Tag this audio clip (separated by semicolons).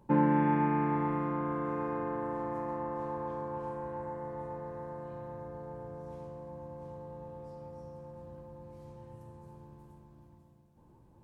chords; keys; piano